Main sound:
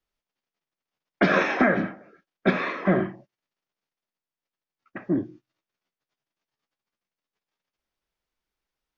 cough